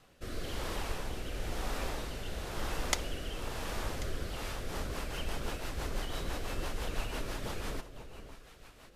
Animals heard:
Red-eyed Vireo